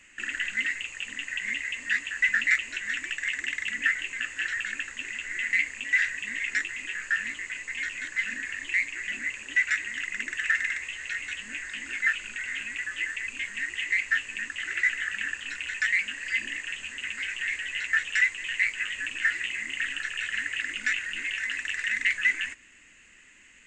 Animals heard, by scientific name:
Boana bischoffi, Dendropsophus minutus, Leptodactylus latrans, Sphaenorhynchus surdus